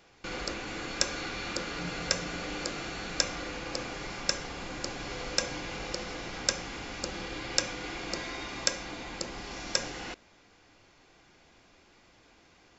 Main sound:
valve